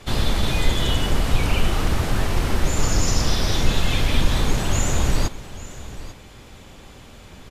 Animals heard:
Black-and-white Warbler, Black-capped Chickadee, Red-eyed Vireo, Wood Thrush